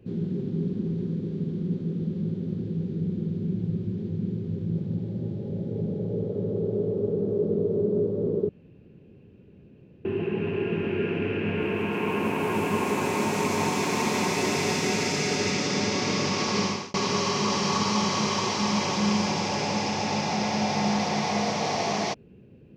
Dark Atmosphere
A dark ambience, probably of some non-existent tunnel or metro.
Notes coming from Carbon 2 (Reaktor) and stretched and pitch-shifted by Paulstretch.
airy, ambience, ambient, atmosphere, black, breath, cold, dark, industrial, long, metro, paulstretch, suspenseful, synth, synthetic, tunnel